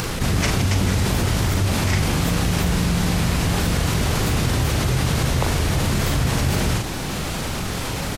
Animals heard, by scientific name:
Tessellana tessellata